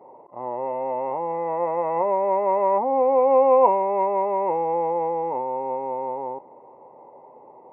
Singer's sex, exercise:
male, arpeggios